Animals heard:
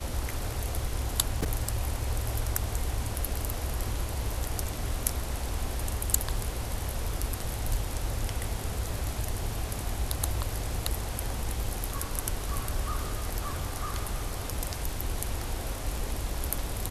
American Crow